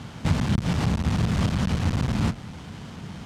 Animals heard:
Blue Jay